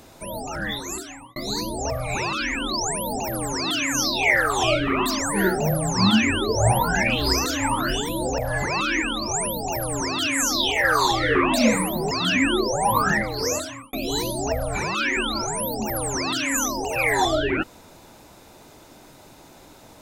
Single osc, lfo on v/oct, tons of reverb/delay provided by Chronoblobs and Clouds modules.
Initially this sounds quite nice but it gets tiring really fast!
VCV rack patch:chronoblobs_clouds